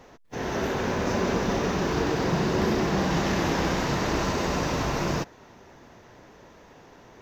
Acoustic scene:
street